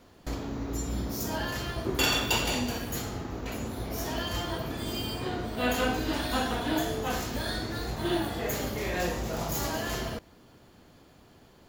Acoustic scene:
cafe